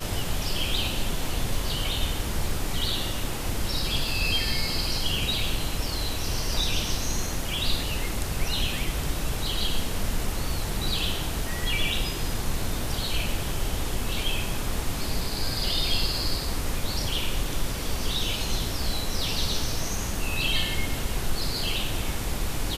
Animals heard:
Black-throated Blue Warbler, Chestnut-sided Warbler, Eastern Wood pewee, Pine Warbler, Red-eyed Vireo, Rose-breasted Grosbeak, Wood Thrush